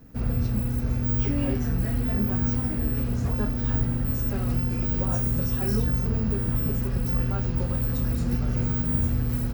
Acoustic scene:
bus